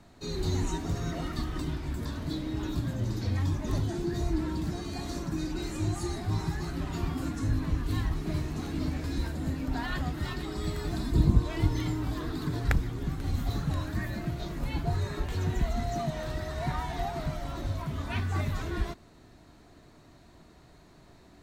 Lively Beach in Grand Gaube, Mauritius
People talking, eating, celebrating, playing and swimming on a beach in Grand Gaube, Mauritius.
Africa, Beach, Island, Mauritius, Party, People, Social